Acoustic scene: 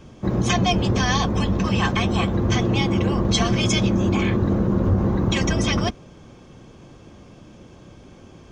car